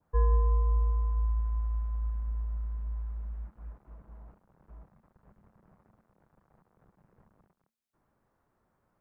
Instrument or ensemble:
vibraphone